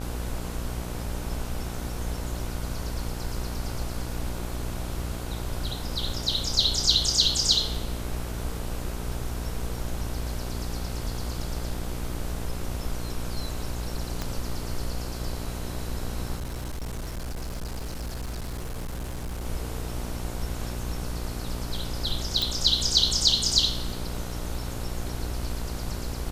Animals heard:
Black-throated Blue Warbler, Nashville Warbler, Ovenbird, Pine Warbler